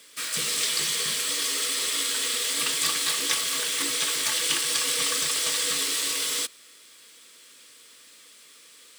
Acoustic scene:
restroom